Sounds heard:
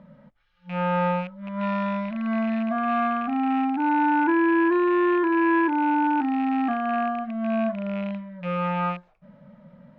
wind instrument and woodwind instrument, musical instrument, music